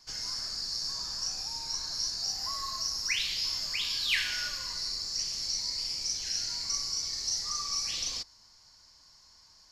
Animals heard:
Dusky-capped Greenlet, Hauxwell's Thrush, Mealy Parrot, Purple-throated Fruitcrow, Screaming Piha